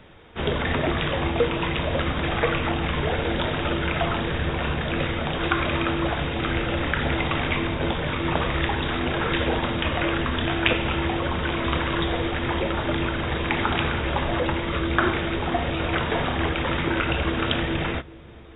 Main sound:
pump